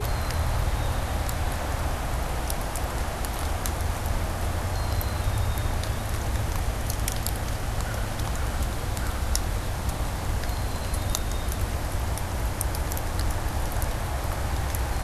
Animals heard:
American Crow, Black-capped Chickadee